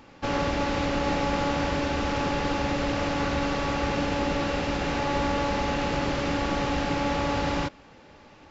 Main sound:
fan